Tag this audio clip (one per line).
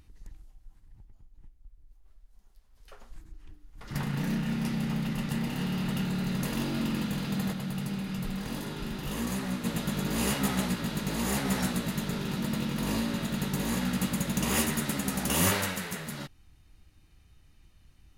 kick
idling
start
motorbike